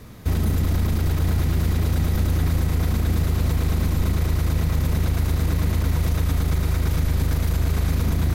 FP Diesel Tractor Driving
Ford 4000 Diesel Tractor runs in cold weather.
farm, tractor, diesel, motor